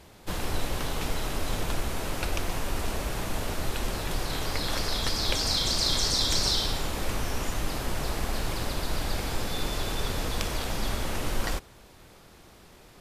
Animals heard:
Brown Creeper, Ovenbird, Song Sparrow